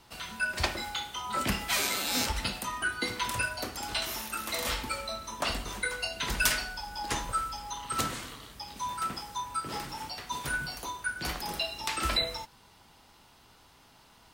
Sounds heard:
footsteps, phone ringing